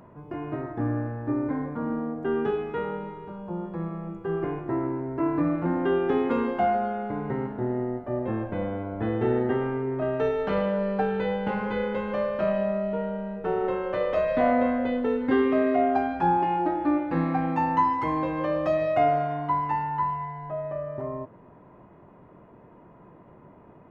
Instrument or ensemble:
solo piano